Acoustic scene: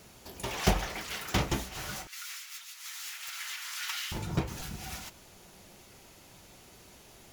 kitchen